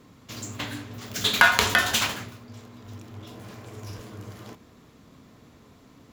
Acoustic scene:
restroom